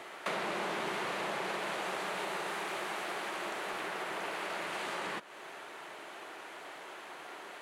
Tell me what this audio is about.
Seashore recorded from medium distance. Some faint seagulls can be heard in the background.
Zoom H4n with built-in XY capsules.
calm, flowing, lake, quiet, river, sea, sea-shore, shore, water